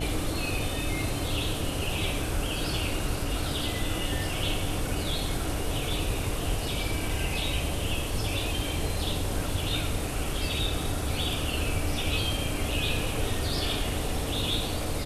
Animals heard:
Red-eyed Vireo, Wood Thrush